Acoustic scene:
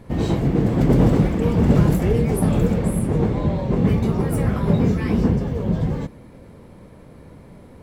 subway